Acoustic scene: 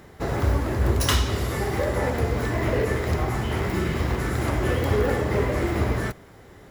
crowded indoor